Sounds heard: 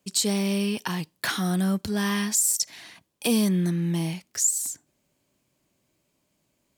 female speech and woman speaking, speech, human voice